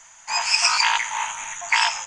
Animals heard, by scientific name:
Dendropsophus minutus, Physalaemus albonotatus, Physalaemus nattereri, Pithecopus azureus, Scinax fuscovarius